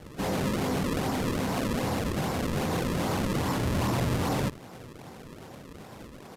Bus leaving and passing cars